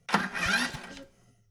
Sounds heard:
engine starting, engine